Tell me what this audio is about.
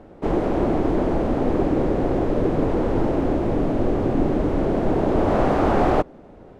I mucked around some more with the wind sounds I made from white noise, and layered a bunch on top of each other. It sounds like a fierce snowstorm, with wind screaming past and occasional heavy gusts.
Made in Audacity on the 11/06/2020.